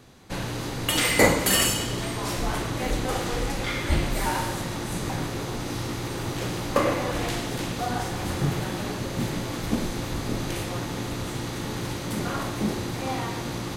MS-STEREO Coffee Shop, 6 People, low chatter, refrigerator, barista making milk shake, customers entering 3
ambient, MS, 6, soundscape, 2, barista, chatter, STEREO, Shop, entering, customers, low, ambience, People, Coffee, noise, field-recording, movement, refrigerator, atmosphere